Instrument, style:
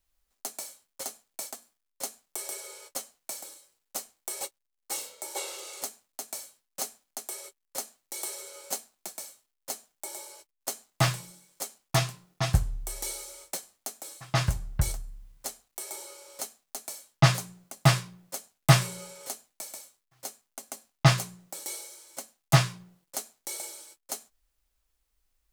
drum kit, jazz